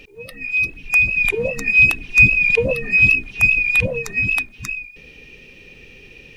TONNA Julie 2015 2016 SpaceSounds-2
Theme : Not from the planet earth
Sound : Created with Audacity
Contents : two recorded sound that are modified
Pist 1 : recorded sound
An object striking metal regularly
Volume : 0dB
Copied the sound and put it just after in order to be longer (total : 5sec)
Effect : Noise reduction (noise reduction : 25db, sensitivity : 8, frequency smoothing : 0),
Pist 2 : recorded sound
Metal squeaking
Volume : +10dB
Copied the sound 4 times to have the same lenght as the first one, and merge them to be just 1 sound
Speed : x0,521 (to be the same lenght as the first sound = 5sec)
Copied the sound, inverse it, put it after the original one, and merge
Effect : Phaser (phases :12, dry/wet : 211, frequence LFO : 2,5, phase de départ LFO : 50, profondeur : 230, retour : 40%), Fade In, Fade Out
Typologie (Cf. Pierre Schaeffer) :
X’ (impulsion complexe) + V ( continu varié)
Morphologie (Cf. Pierre Schaeffer) :
1- Masse : Son seul complexe + son cannelé
2- Timbre harmonique : Acide